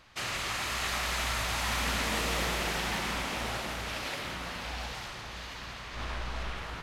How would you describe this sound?
Traffic passing cars truck bus city med fast street red light wet snow winter